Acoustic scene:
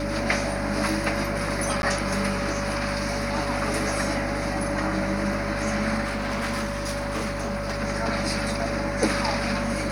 bus